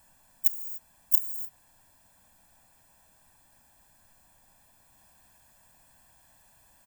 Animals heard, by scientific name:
Eupholidoptera smyrnensis